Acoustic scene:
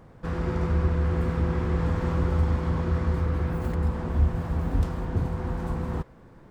bus